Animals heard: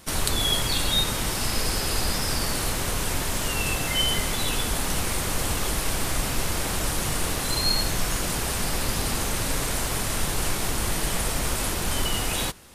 Hermit Thrush, Orange-crowned Warbler